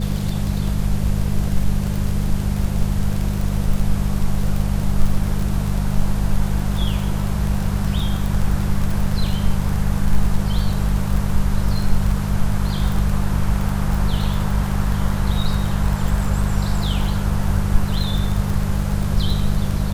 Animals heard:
Black-and-white Warbler, Blue-headed Vireo, Ovenbird